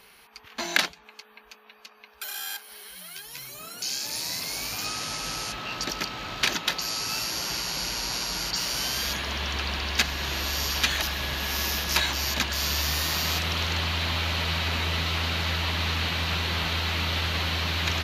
Cd rom reading cd
This is a sound of cd rom turning. Recorded with an iPhone SE and edited with GoldWave.
cd, read